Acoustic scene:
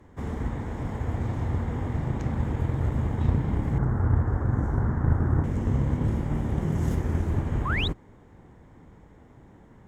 residential area